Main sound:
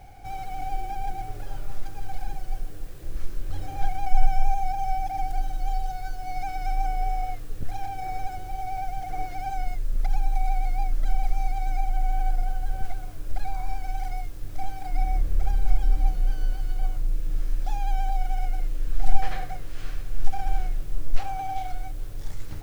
mosquito